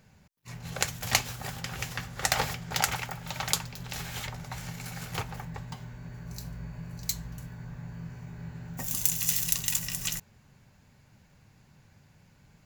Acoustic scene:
kitchen